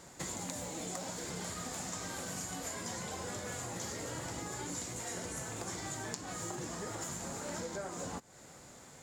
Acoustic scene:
crowded indoor